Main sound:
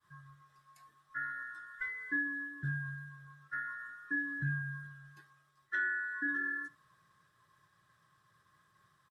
piano